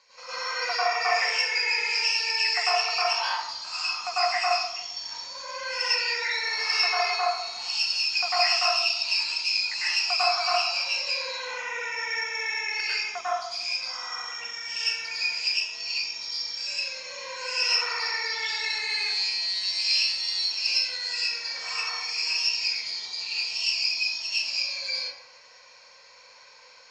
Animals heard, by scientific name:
Dendropsophus minutus, Dendropsophus nanus, Elachistocleis matogrosso, Phyllomedusa sauvagii, Physalaemus albonotatus, Physalaemus nattereri, Pithecopus azureus, Scinax fuscovarius